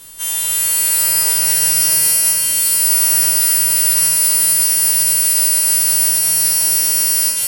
Quadrocopter recorded in a TV studio. Zoom H6 XY mics.